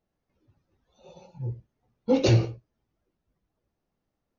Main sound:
sneeze